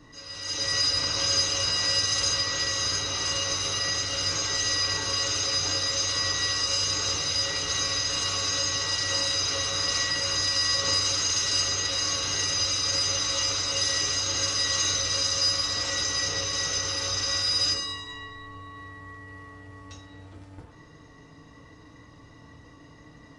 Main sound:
bell